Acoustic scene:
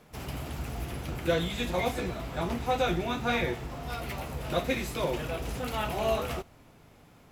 crowded indoor